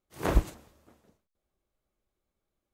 clothes drop 2
cloth, Clothes, drop, material